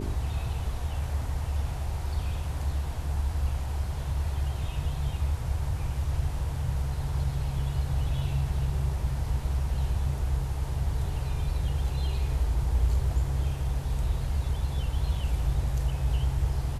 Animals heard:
Red-eyed Vireo, Veery